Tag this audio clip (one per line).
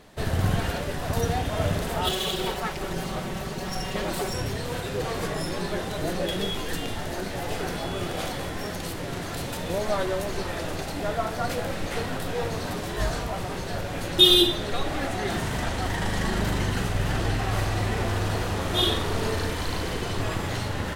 ambience
audiorecorder
busy
delhi
field-recording
h1
horn
noise
olddelhi
people
zoom